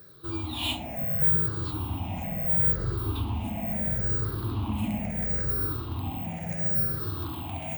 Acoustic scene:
bus